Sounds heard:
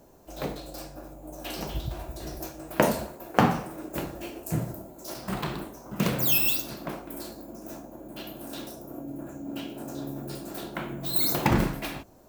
footsteps, running water, window open close